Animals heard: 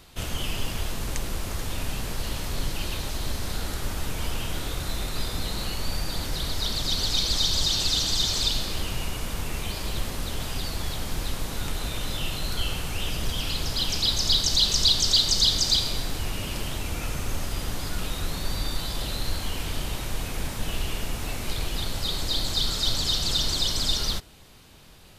Black-throated Blue Warbler, Eastern Wood pewee, Ovenbird, Red-eyed Vireo, Scarlet Tanager